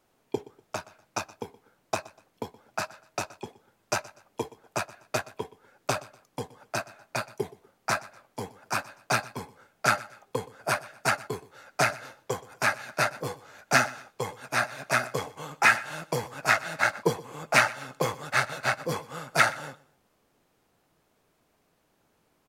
A very human/tribal breathing beat. Good for loops or whatnot - all done with my vocals, no processing.
bass, beat, beatbox, beatboxing, breathing, chanting, drum, human, loop, looping, loops, SFX, snare, tribal, tribalchant